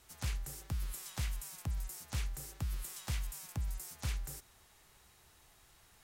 clubgroove1-4 bars
The sound are being made with VST Morphine,Synplant,Massive and toxic biohazzard.
club, dance, Glubgroove, house, loop, music, samples, techno, trance